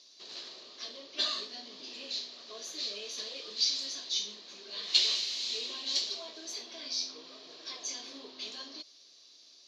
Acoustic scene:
bus